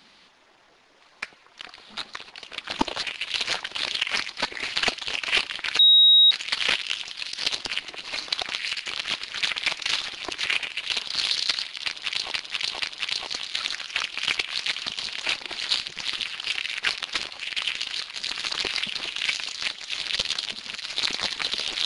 Crujido Papel
Field recording of paper noises